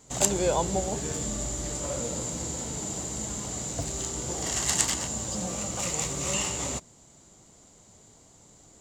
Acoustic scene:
cafe